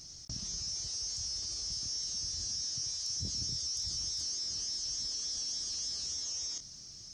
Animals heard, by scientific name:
Thopha saccata